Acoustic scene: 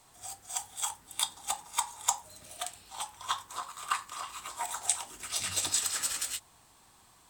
restroom